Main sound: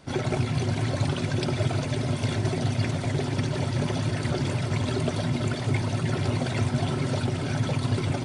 stream or river